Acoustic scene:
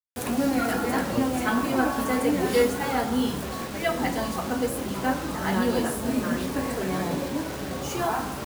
cafe